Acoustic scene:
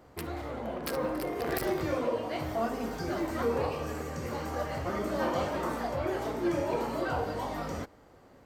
crowded indoor